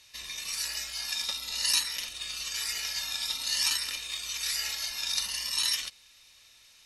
Metal Grinding-Sharpening
This sound can be used as the sound a blade being sharpened on a wet rock or some sort of grinding machine
grinding, sharpening